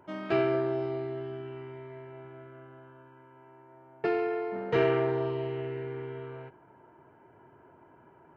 Song6 PIANO Do 3:4 80bpms
loop, rythm, Do, blues, bpm, Chord, beat, HearHear, 80, Piano